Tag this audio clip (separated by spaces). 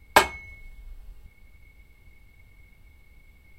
field-recording hit